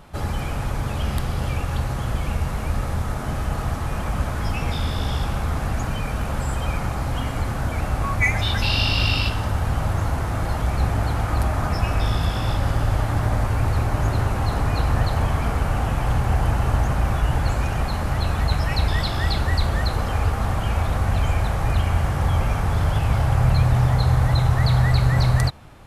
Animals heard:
American Robin, Northern Cardinal, Red-winged Blackbird, White-throated Sparrow